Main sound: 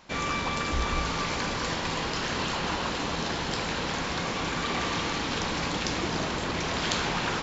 pump